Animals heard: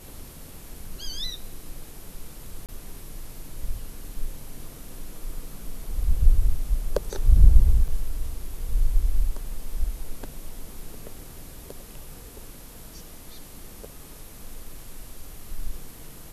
Hawaii Amakihi